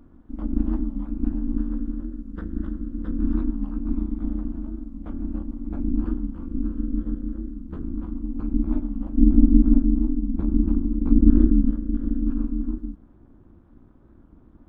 Modulaat Sector (Hollow Restructure)
3 oscillators, delay, reverb, stereo enhancing filter, compressor.
Created with Psychic Modulation (Aethereal)
Mixed in Audacity
ambiance, ambient, black, cavern, cavernous, dark, darkglitch, darkness, dismal, dull, dusky, effect, evil, fx, glitch, gloomy, modulate, odds, osc, raw, restructure, scorn, sector, shape, similar, sorrow, soundscape, wave